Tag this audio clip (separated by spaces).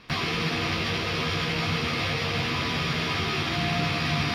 Alien Electronic Machines Noise